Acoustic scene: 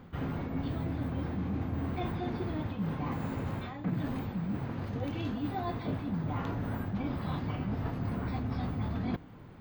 bus